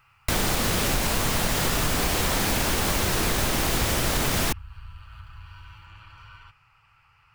metallic creak with reverb
i have this drummer's stool that creaks when you rotate it. so this is that sound. metal scraping against metal through reverb, echo, and harmony pedals into a delay/looper